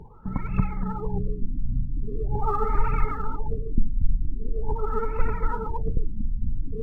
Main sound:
mosquito